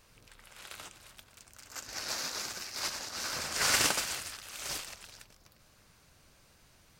Plastic bag crinkling take 2: The sound of someone compressing and pulling on a plastic grocery bag, noisy sounds. This sound consists of several one shot variations all within one take. This sound was recorded with a ZOOM H6 recorder and a RODE NTG-2 shotgun mic. No post-processing was added to the sound. This sound was recorded by someone pulling and compressing a normal plastic grocery bag in a small room, while being recorded with a shotgun mic.